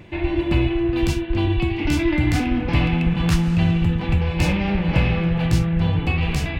This is simple live improvisation with help Abletone live, where I played on my electric guitar. Recorded some guitars, bass, and drums loops for accompaniment, and use distortion electric guitar for a solo-lead party.
Look like some types of funk or electric dynamic music, I don`t know how is the right name of this genre. It will suit like a soundtrack for your different needs or background music for your podcasts. Enjoy:)